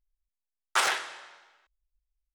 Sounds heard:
clapping, hands